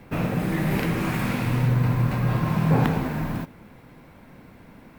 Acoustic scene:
elevator